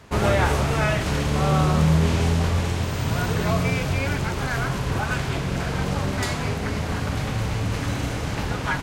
Thailand Bangkok side street activity voices +traffic med and light motorcycles calmer middle
side, traffic, activity, voices, Thailand, motorcycles, street, field-recording, Bangkok